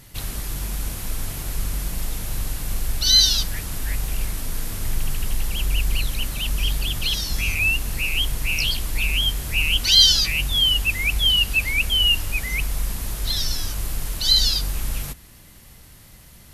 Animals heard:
Eurasian Skylark, Hawaii Amakihi, Red-billed Leiothrix